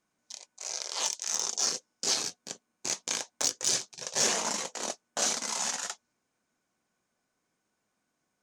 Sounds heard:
tearing